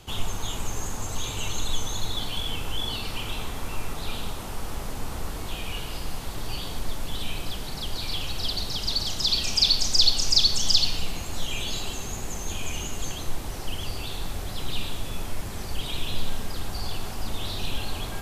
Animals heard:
Black-and-white Warbler, Ovenbird, Red-eyed Vireo, Scarlet Tanager, Veery